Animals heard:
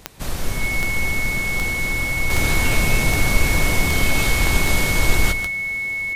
American Robin